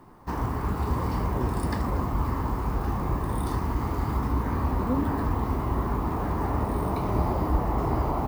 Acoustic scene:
park